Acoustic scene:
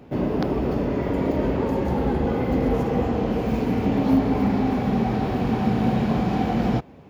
subway station